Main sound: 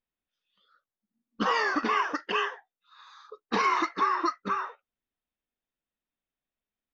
cough